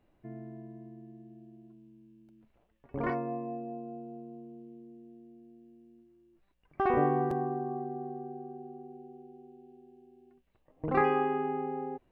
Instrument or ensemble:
electric guitar